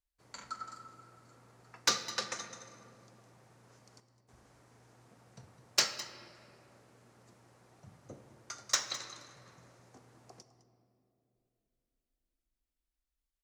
Shotgun shell ejection
used shotgun shells falling onto a hard surface.
I recorded this sound myself using the mic on my computer and some empty shotgun shells I found by simply dropping them on the floor.
action, casing, ejection, fire, shell, shotgun, war